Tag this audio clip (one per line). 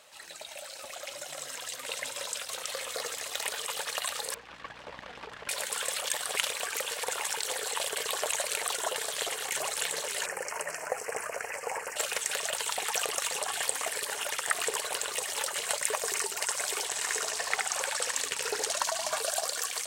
stream
reverberation
trickle
relaxing
water
liquid
creek